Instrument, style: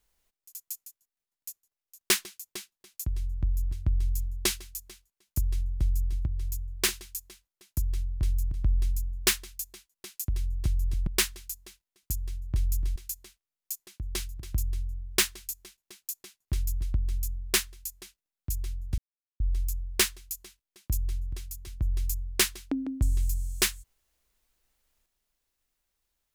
drum kit, hiphop